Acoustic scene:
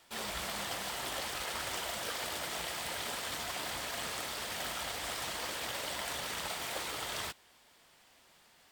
park